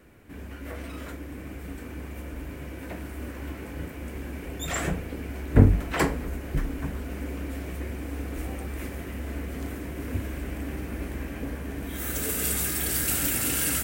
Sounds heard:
door open close, running water